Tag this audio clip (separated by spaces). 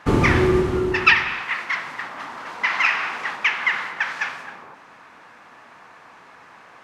kanaalzone Ghent phone nature mix industry rural alarm